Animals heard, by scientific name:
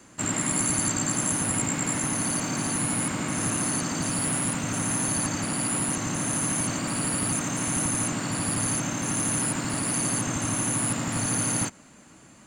Polionemobius taprobanense